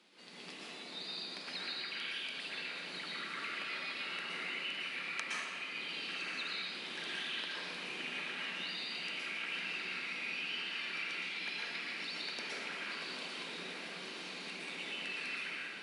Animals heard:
Hawaii Amakihi, Iiwi, Omao, Red-billed Leiothrix